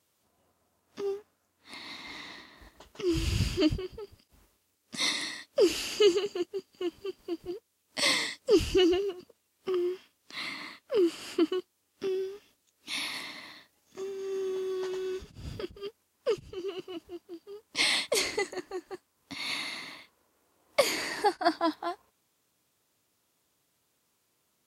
flirtatious laugh
female, flirt, flirtatious, flirting, Laugh, sexy